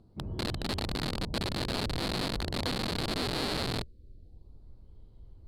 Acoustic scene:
car